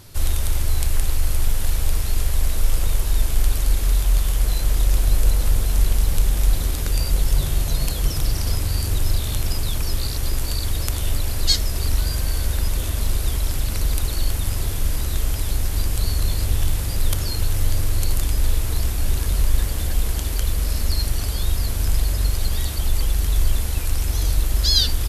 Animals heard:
Eurasian Skylark, Hawaii Amakihi